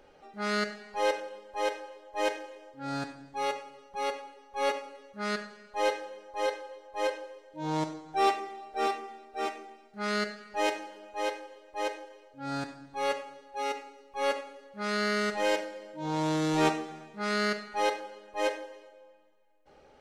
Thirty seconds of upbeat happy pirate accordion music, good for the background in a seafood restaurant or marina-side pub where all the salty dogs go for a beer after a long day of riding the high seas.